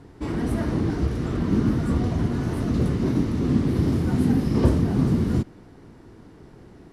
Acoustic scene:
subway